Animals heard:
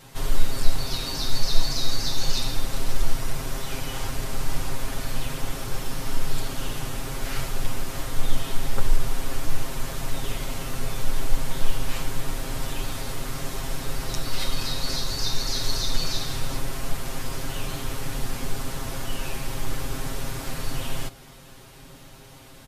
Ovenbird, Red-eyed Vireo